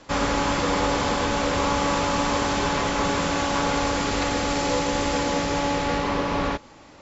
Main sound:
fan